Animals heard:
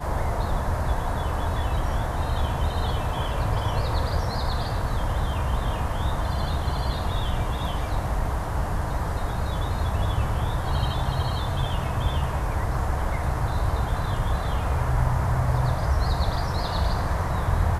Common Yellowthroat, Veery